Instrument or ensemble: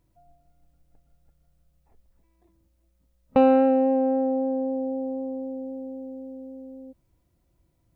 electric guitar